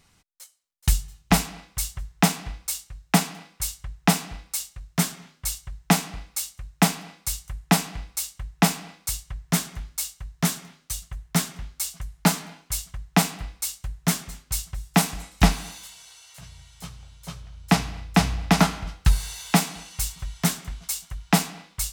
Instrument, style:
drum kit, pop